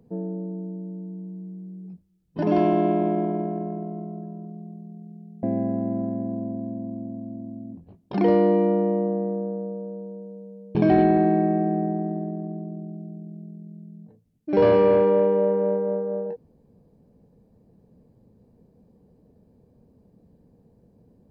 House Guitar Loop 2
Funky guitar loop
Funky, Loop